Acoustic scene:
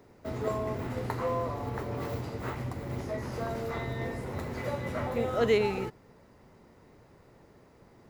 crowded indoor